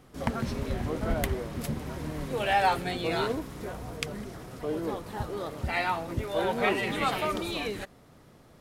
In the doorway of "The Shelter" ,It is Shanghai a nice club.
Doorway, Shanghai, Shelter